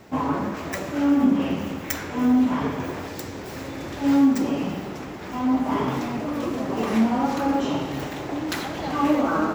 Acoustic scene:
subway station